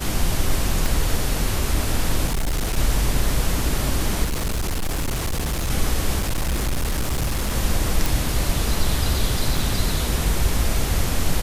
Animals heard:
Ovenbird